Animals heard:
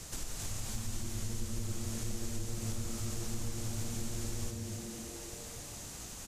American Crow